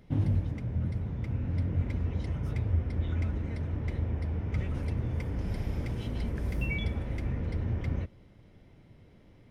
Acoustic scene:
car